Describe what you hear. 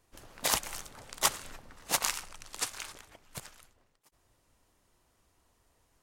Footsteps Walking Boot Dry Leaves-Fern-Crunch
A selection of short walking boot sounds. Recorded with a Sennheiser MKH416 Shotgun microphone.